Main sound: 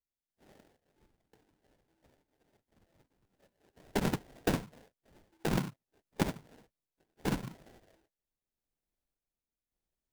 cough